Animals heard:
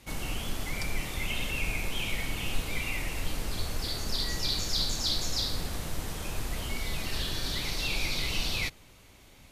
Ovenbird, Rose-breasted Grosbeak